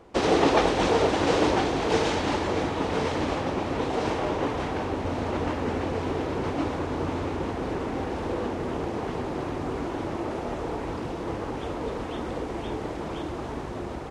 A diesel locomotive pulling about a dozen cars passes with whistle and the clacking of the wheels on the tracks. Stereo recording with Edirol R-09